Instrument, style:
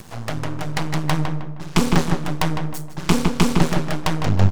drum kit, neworleans